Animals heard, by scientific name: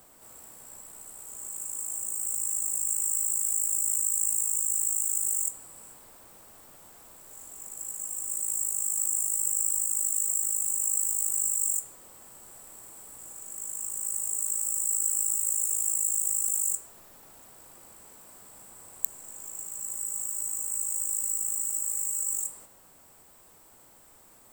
Tettigonia cantans